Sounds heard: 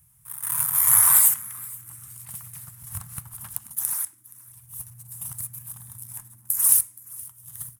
tearing